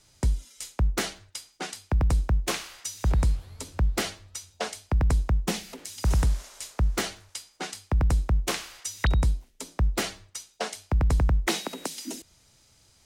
Created in Hydrogen and Korg Microsampler with samples from my personal and original library.Edit on Audacity.
kick, library, sample, pattern, hydrogen, edm, beat, bpm, loop, groove, drums, fills, korg, free, dance